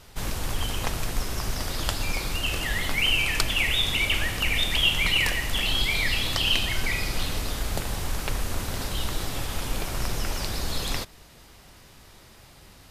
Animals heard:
Chestnut-sided Warbler, Mourning Warbler, Red-eyed Vireo, Rose-breasted Grosbeak